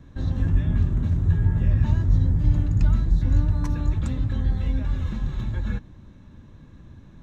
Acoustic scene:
car